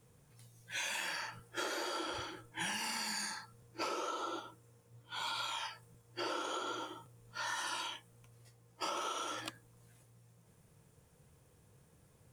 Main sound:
sigh